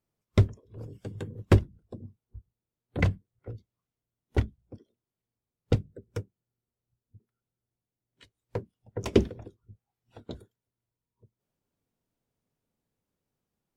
Footsteps-Stairs-Wooden-Hollow-01
This is the sound of someone walking/running up a short flight of wooden basement stairs.